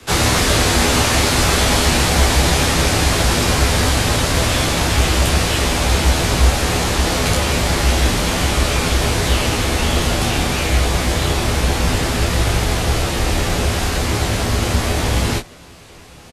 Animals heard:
Scarlet Tanager